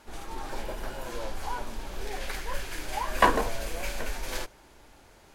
Restaurant montpellier
This recording is done with the roalnd R-26 on a trip to Montpellier france chirstmas 2013.
cafe, canteen, chatter, chatting, crowd, people, restaurant, talking